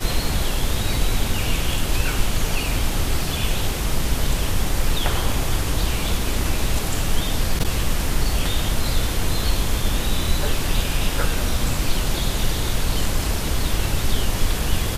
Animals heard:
Blue-headed Vireo, Eastern Wood pewee